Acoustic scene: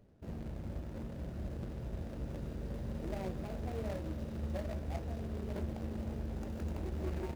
residential area